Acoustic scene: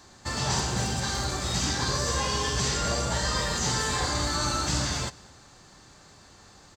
restaurant